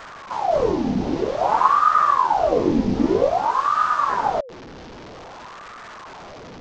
Someone walking on metal stairs in a pretty big basement. Recorded with Rode NT4 + Zoom H4.